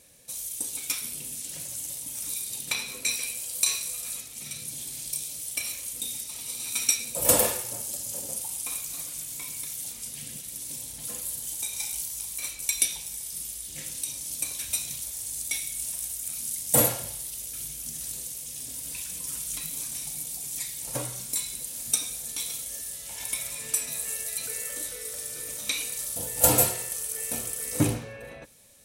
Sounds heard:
cutlery dishes, phone ringing, running water